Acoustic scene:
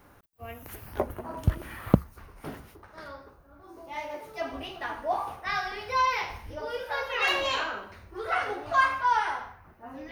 crowded indoor